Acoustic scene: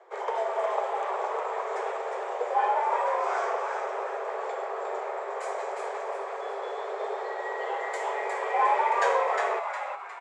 subway station